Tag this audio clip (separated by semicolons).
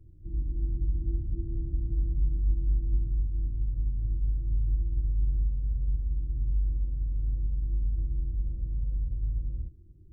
cinimatic; pad; cloudy; space; multisample; soundscape